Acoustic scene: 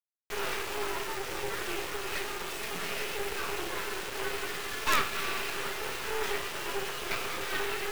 restaurant